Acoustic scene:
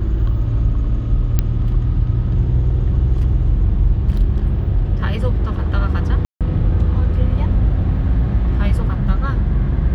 car